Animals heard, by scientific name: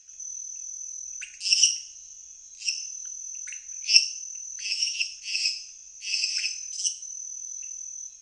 Dendropsophus minutus, Leptodactylus podicipinus